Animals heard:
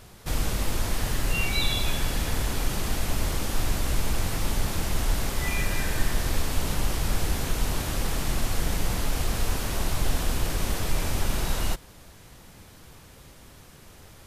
Wood Thrush